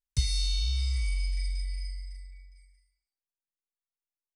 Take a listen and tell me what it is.
A curious yet unnerving sounding hit intended to startle audiences.